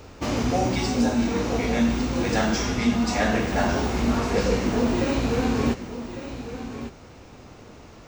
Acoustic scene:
cafe